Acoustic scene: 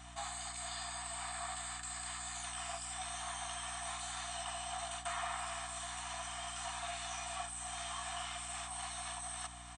cafe